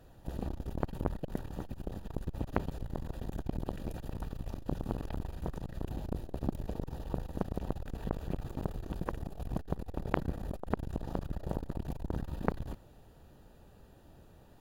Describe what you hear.
Lava Loop 1
A slowed down and heavily edited recording of a chemical boiling I recorded in my chemistry class. Sounds like a medium-sized volume of lava. Loops perfectly.
Recorded with a Zoom H4n Pro on 08/05/2019.
Edited in Audacity
heat, fire, subterranean, bubbling, boil, flame, hot, volcano, fireball, burn, magma, lava